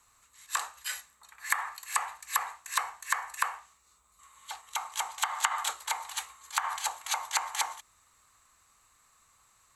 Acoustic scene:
kitchen